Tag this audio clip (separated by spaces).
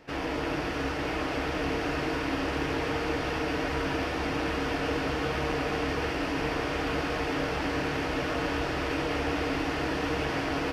exhaust fan kitchen off switch